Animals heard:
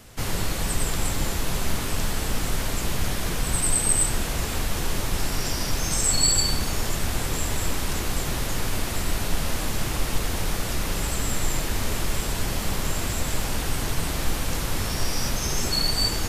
Black-throated Green Warbler, Golden-crowned Kinglet